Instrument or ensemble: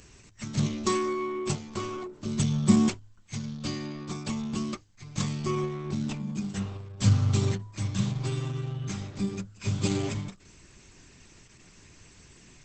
acoustic guitar